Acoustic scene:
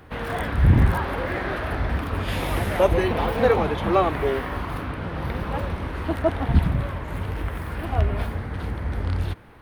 street